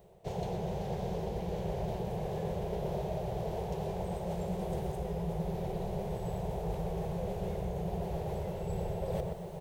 Heavy Traffic From 23th Floor Paris 1PM
City, Paris, Traffic